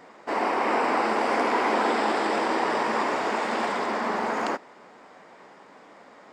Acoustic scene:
street